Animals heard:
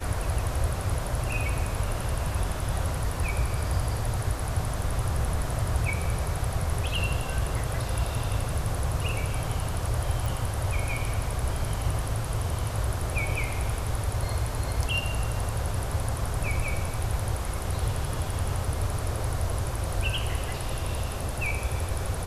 Baltimore Oriole